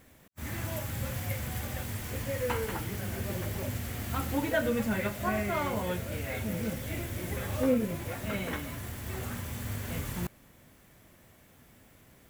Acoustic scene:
restaurant